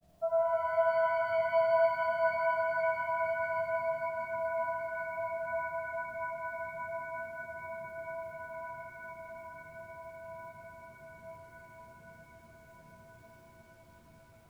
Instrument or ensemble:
tubular bells